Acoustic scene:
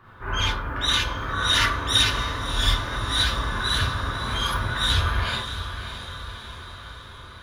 residential area